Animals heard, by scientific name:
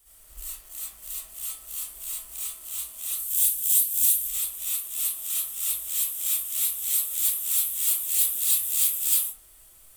Gomphocerus sibiricus